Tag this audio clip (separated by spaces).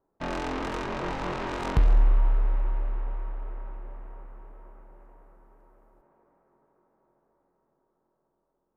Creepy Suspense Horns Cinematic Bass Trombone Horror FX